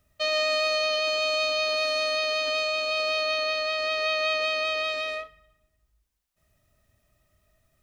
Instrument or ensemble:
violin